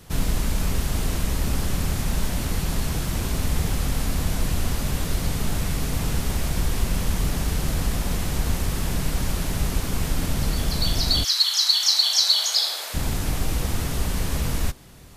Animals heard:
Black-throated Green Warbler, Ovenbird